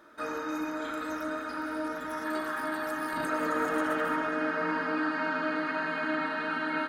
LAYERS 005 - Heavy Water Space Ambience - D#6
LAYERS 005 - Heavy Water Space Ambience is an extensive multisample package containing 97 samples covering C0 till C8. The key name is included in the sample name. The sound of Heavy Water Space Ambience is all in the name: an intergalactic watery space soundscape that can be played as a PAD sound in your favourite sampler. It was created using NI Kontakt 3 as well as some soft synths within Cubase and a lot of convolution (Voxengo's Pristine Space is my favourite) and other reverbs.
artificial, soundscape, space, water, pad, multisample, drone